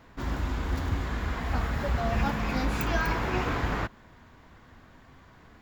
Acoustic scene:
street